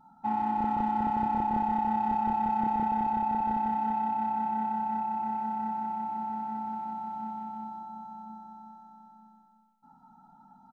FOURNIER Jules 2019 2020 CrossingOfSpaceshipsInSpace
I created a sound which sound like a spaceship which intersects another spaceship in space.
I created 4 tones : 2 sinusoids and 2 squares smooth. 2 tones were low frequencies (220Hz) and the others 2 were high frequencies (880Hz).
After have mixed them, I used 5 times the affect reverberation with different settings each time to have a very special atmosphere on the sound.
I played with the "Size of the room", "Serious tones", "high-pitched tones" on the reverberation's settings.
Mouvement, Anxious, Crossing, Loneliness, Spaceship, Space